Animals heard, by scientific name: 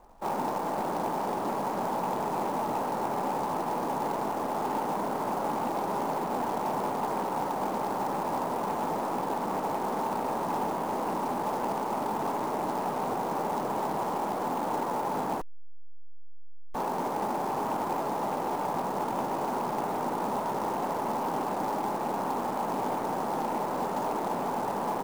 Stauroderus scalaris